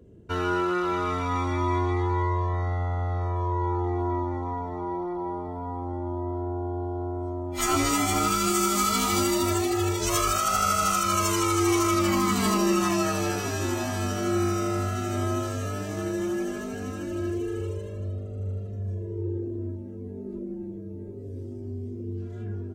Hi all, hope not all subskribers have left. What can you get out of this sound...uh...perhaps on a Beauty saloon on the planet Dune, for washing brain from drug combustion remnants after a long day's work in the mines.
sound, healthy, sounds, relaxing, crazy